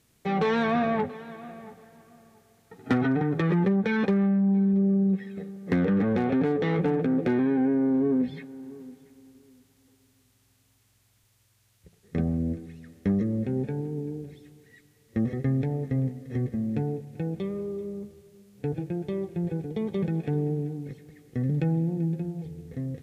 doodling nonusb
Testing the DS-40 in various USB class settings to determine if the unit can work as a cheap USB interface. Various settings of mic sensitivity and USB setting. This is a comparison of using the unit to record direct from guitar processor output.